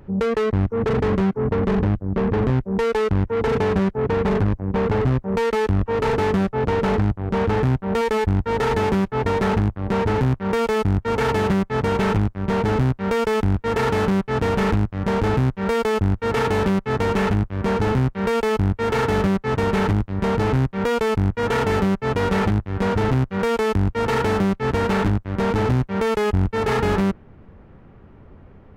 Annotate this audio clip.
Distorted analog trip